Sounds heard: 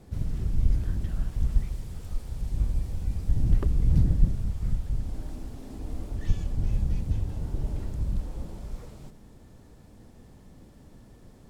camera, mechanisms